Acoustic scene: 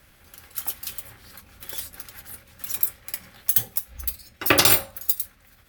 kitchen